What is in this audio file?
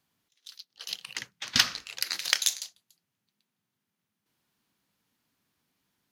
Unlocking a door with a key. Sound recorded by me.